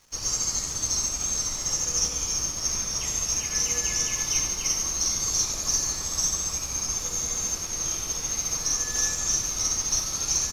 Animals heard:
Cinereous Tinamou, Gray-fronted Dove, Great Antshrike, Undulated Tinamou, White-winged Becard